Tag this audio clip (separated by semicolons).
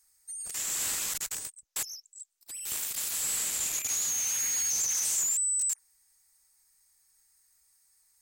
neural-network; glitch; digital; random; harsh; noise; lo-fi